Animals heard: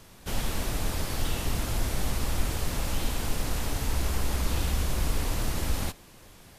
Red-eyed Vireo